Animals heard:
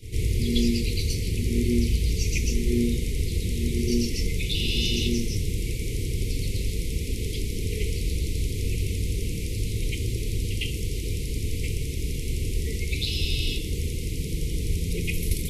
American Goldfinch, Red-winged Blackbird